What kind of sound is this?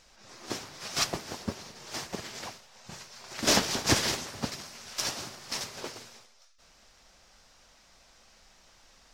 Shirt Clothing Movement - Mono audio.
blankit, cloth, clothes, clothing, cotton, dressing, foley, movement, pants, rubbing, rustle, rustling, sheet, shirt, swish, textile, wear